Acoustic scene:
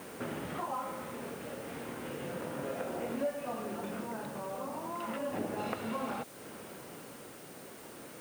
restaurant